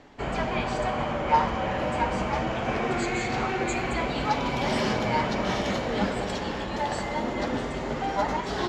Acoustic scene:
subway station